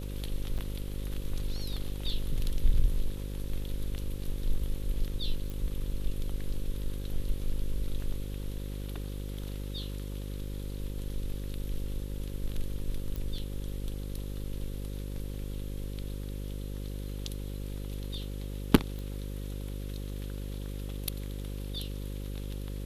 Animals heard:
Hawaii Amakihi